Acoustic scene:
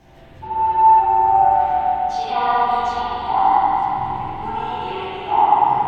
elevator